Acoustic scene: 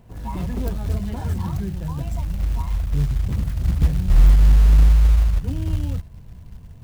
car